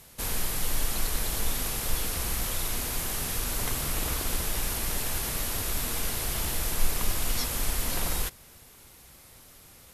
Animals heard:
Eurasian Skylark, Hawaii Amakihi